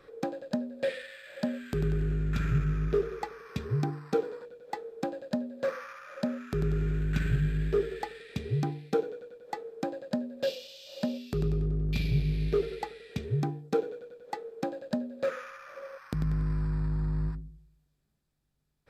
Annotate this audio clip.
Electribe#4LRTT
improvised piece on Electribe SX1
drumcomputer, electribe, impro